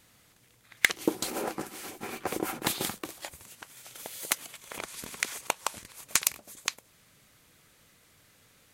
Recorded with a black Sony digital IC voice recorder.